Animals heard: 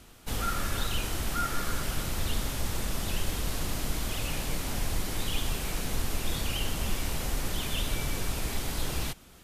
American Crow, Ovenbird, Red-eyed Vireo